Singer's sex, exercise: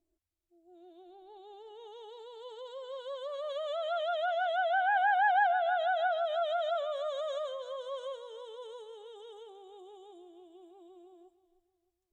female, scales